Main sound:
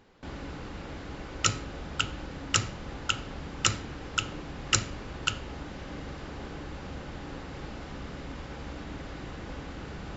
valve